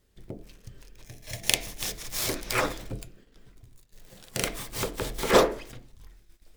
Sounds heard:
domestic sounds and home sounds